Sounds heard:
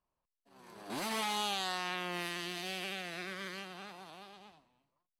motorcycle, motor vehicle (road), vehicle